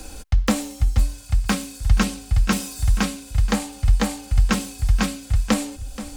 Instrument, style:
drum kit, rock